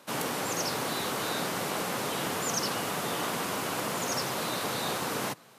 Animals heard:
Mountain Chickadee, Mountain Quail